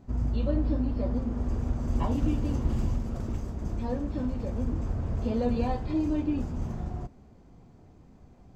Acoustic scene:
bus